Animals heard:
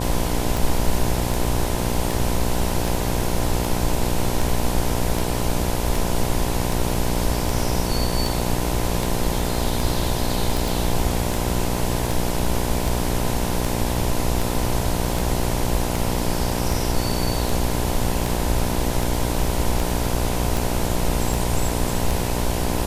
Black-and-white Warbler, Black-throated Green Warbler, Ovenbird